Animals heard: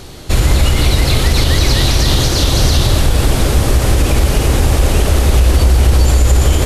Ovenbird